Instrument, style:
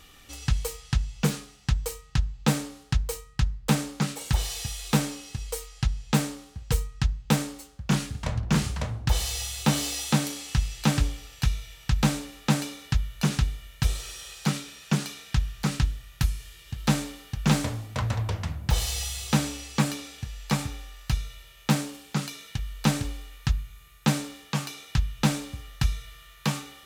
drum kit, rock